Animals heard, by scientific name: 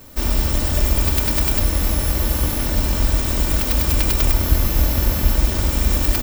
Parnassiana tymphrestos